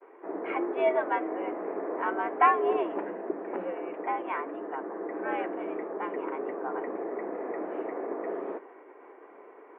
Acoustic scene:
car